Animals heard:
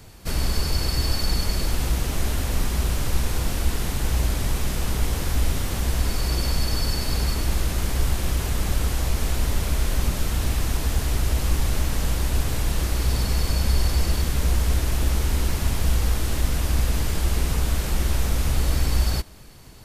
Dark-eyed Junco